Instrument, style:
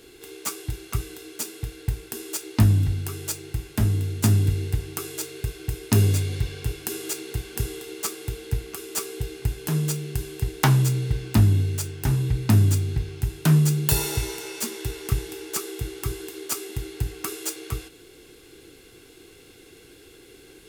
drum kit, latin